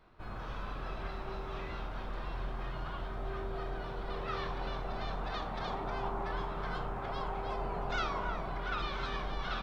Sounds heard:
gull and seagull, crow, bird, wild animals, animal